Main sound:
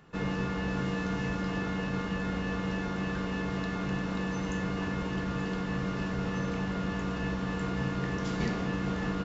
pump